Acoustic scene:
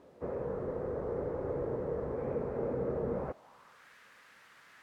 elevator